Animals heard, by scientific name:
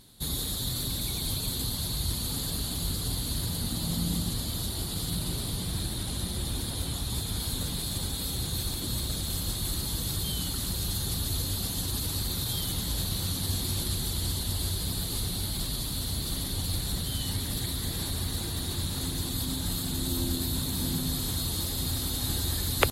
Neocicada hieroglyphica